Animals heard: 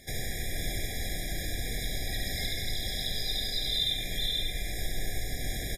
Ovenbird, Veery, Wood Thrush